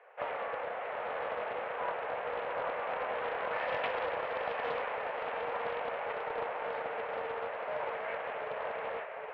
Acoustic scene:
street